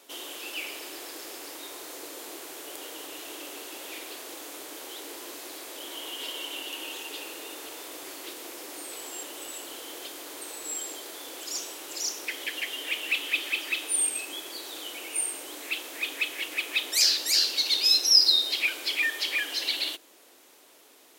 forest birds summer sweden
This is how summer in the middle of sweden sounds like a sunny day.
Recording made in a huge forest far from any civilisation.